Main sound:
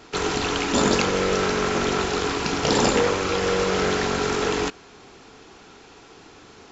pump